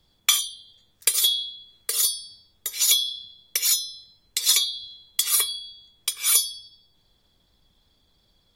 Sliding Metal Rob Against Copper Pipe (Sounds like Sword)
Hitting and sliding metal rod against copper pipe. Sounded similar to a sword.
battle, sword, hit, ring, fight, clang, chang, knight, sliding, Pipe, medieval, blade, combat, metal, swords, sword-fight, clank, ching